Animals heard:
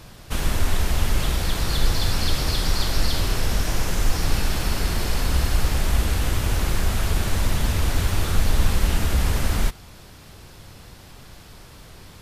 Ovenbird, Pine Warbler